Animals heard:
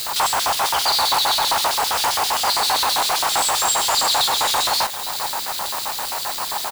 American Goldfinch, unidentified bird